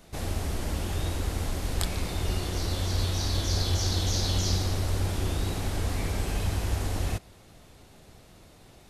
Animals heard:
Eastern Wood-Pewee, Ovenbird, Wood Thrush